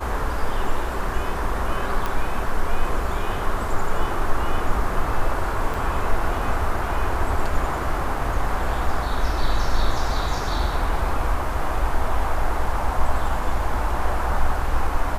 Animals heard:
Black-capped Chickadee, Ovenbird, Red-breasted Nuthatch, Red-eyed Vireo